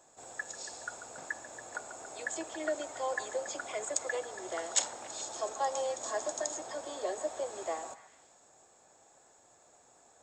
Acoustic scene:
car